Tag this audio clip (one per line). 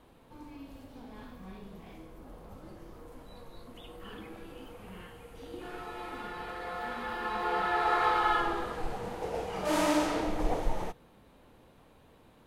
japan
field-recording
subway
tokyo